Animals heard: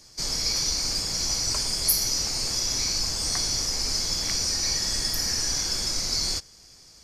Amazonian Barred-Woodcreeper